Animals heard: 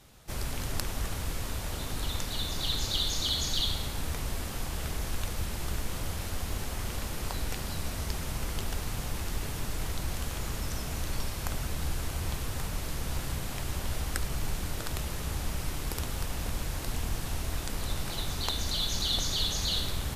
Black-throated Blue Warbler, Brown Creeper, Ovenbird